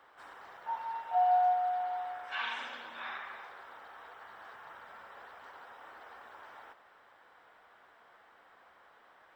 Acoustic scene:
elevator